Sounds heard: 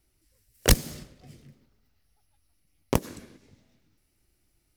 fireworks, explosion